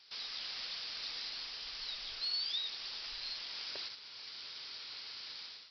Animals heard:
Eurasian Skylark, Hawaii Amakihi